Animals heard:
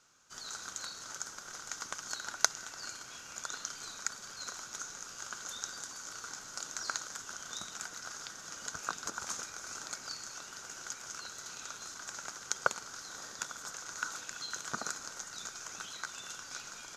Apapane